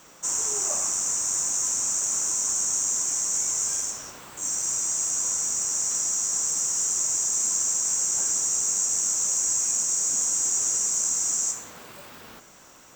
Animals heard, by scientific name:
Tibicina haematodes